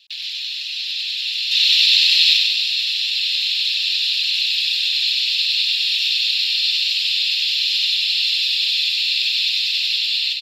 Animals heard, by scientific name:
Henicopsaltria eydouxii